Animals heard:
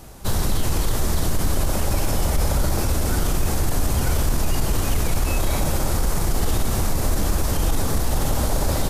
Black-throated Green Warbler, Ovenbird, Red-eyed Vireo, Wood Thrush